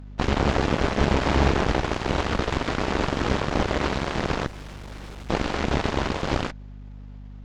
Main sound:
fan